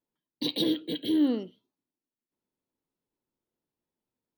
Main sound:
throat clearing